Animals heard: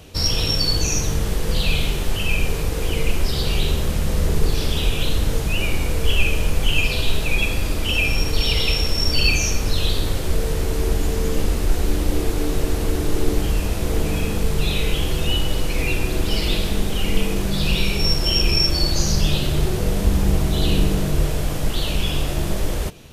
American Robin, Black-throated Green Warbler, Red-eyed Vireo